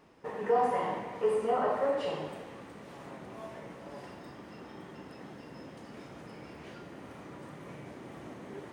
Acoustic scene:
subway station